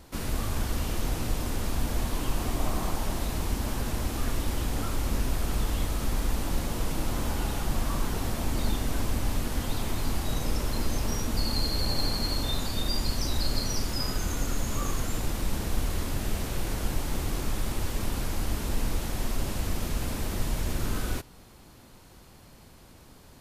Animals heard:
American Crow, Red-eyed Vireo, Winter Wren